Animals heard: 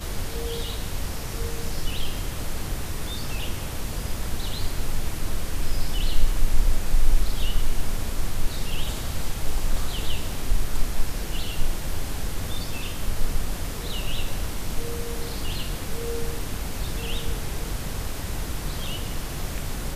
Golden-crowned Kinglet, Mourning Dove, Red-eyed Vireo